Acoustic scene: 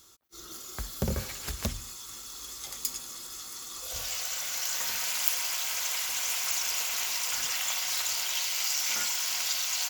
kitchen